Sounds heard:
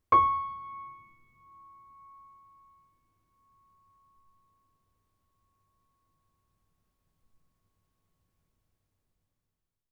piano, keyboard (musical), musical instrument, music